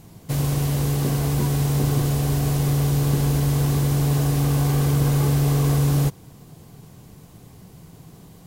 Fireworks recorded with laptop and USB microphone as an airplane flys over. Lots of people take their planes up to watch the fireworks.